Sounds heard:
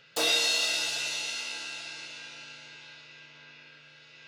crash cymbal, cymbal, percussion, musical instrument, music